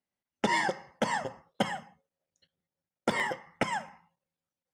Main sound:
cough